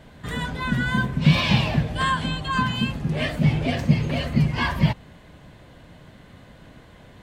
4th of July parade. Arlington Texas 2006. Sam Houston High School passes. First the cheerleaders pass, then the marching band playing "Stars and Stripes Forever" - John Philip Sousa. Mono recording. Used ECM-99, but had bad cord, so only one channel recorded to SonyMD